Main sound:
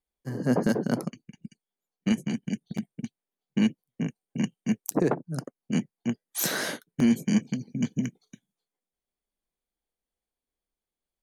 laughter